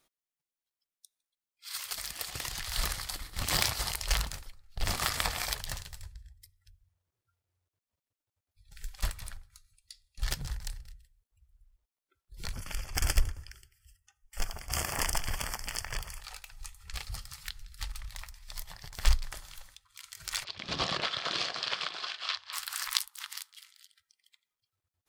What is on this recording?
Receipt Crinkle
Recorded for The Super Legit Podcast, this is the sound of receipt paper being uncrinkled from a balled-up state, crumpled back up again, and moved back and forth between these states with some breaks to generally smooth out and rustle the paper as though interacting with it.